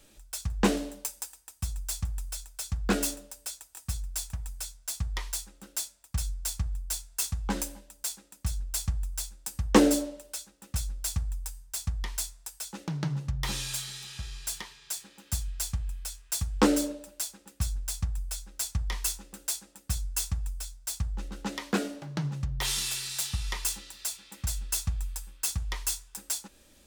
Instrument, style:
drum kit, afrocuban